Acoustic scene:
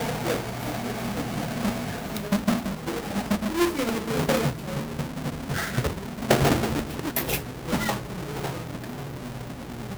cafe